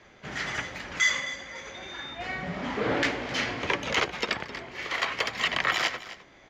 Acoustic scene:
restaurant